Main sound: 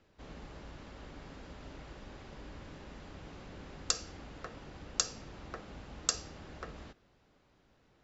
valve